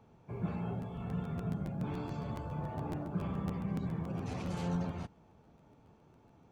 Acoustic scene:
cafe